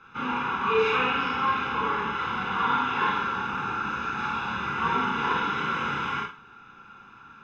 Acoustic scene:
subway station